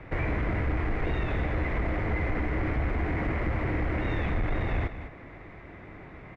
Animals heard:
Blue Jay